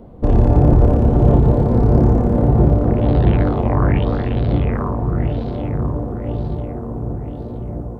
Deepened Hit
A hit taken from a mid track break in one of my recent works. It's 2 bass synths compressed and processed, with a harmonic ambient tone, and a 303 stab which is processed, delayed and stretched in the middle for continuity and good taste.
synthetic, hit, power, soundscape, textured, bass, processed, compressed, bed